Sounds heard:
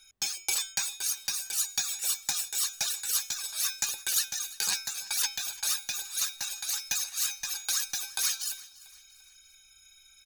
cutlery and silverware, domestic sounds and home sounds